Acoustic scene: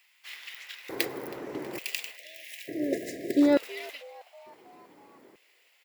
residential area